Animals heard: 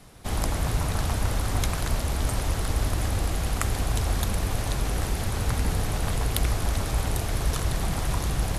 unidentified bird